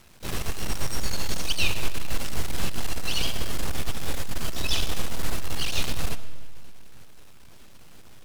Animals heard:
Black-throated Green Warbler, Red-breasted Nuthatch, Red-eyed Vireo